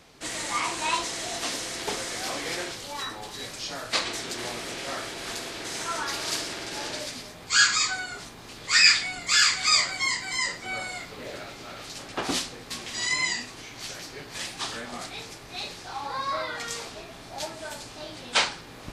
Inside the gift shop recorded at Busch Wildlife Sanctuary with Olympus DS-40.
people, nature, field-recording, store